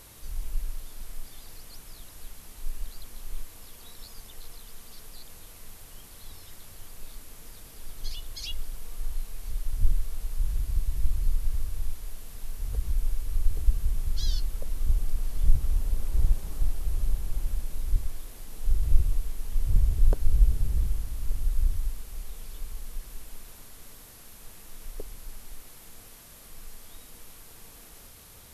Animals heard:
Eurasian Skylark, Hawaii Amakihi, House Finch